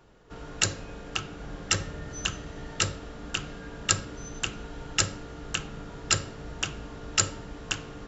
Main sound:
valve